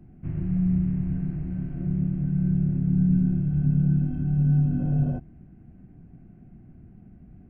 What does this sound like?
A random stab, good for creepy games